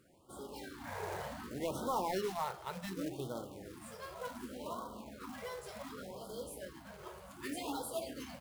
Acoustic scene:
cafe